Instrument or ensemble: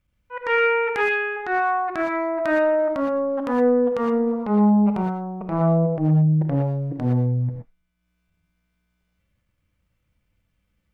electric guitar